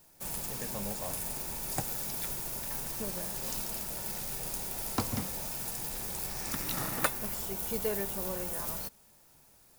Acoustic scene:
restaurant